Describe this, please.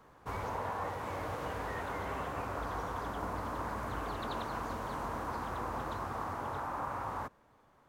Ambience, garden, afternoon, summer, Foggy, Ordrup
A nice summer ambience in denmark. Birds are singing, and a light wind is whistling in the trees